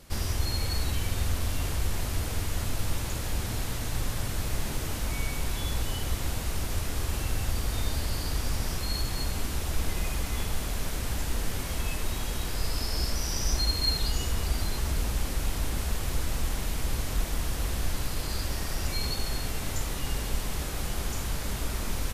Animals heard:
Black-throated Green Warbler, Hermit Thrush